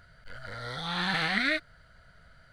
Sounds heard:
wood